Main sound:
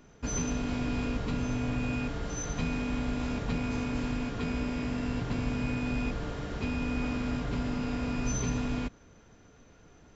slide rail